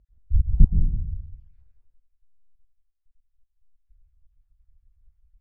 White noise soundeffect from my Wooshes Pack. Useful for motion graphic animations.